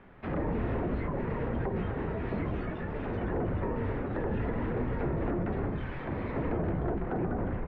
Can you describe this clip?
Debris Sifting wet
Sifting debris drowned in digital artifacts a "matrix-y" theme if you will :)
remix, debris